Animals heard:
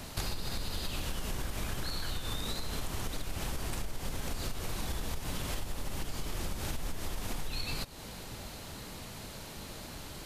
American Robin, Eastern Wood pewee, Pine Warbler